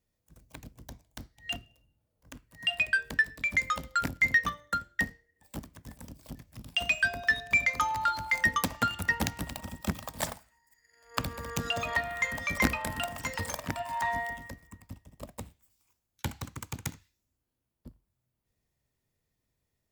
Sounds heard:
keyboard typing, phone ringing